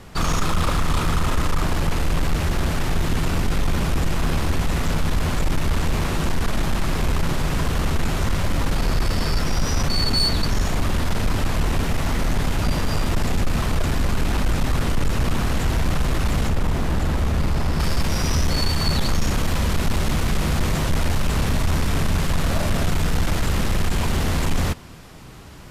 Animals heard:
Black-throated Green Warbler, Red Squirrel